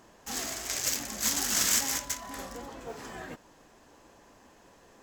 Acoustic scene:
crowded indoor